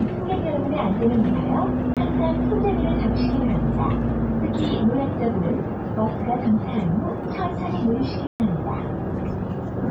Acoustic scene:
bus